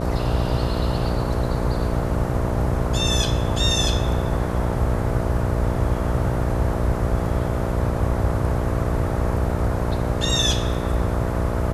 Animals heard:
Blue Jay, Red-winged Blackbird